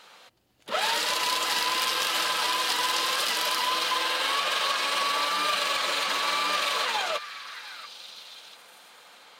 A shredder shredding paper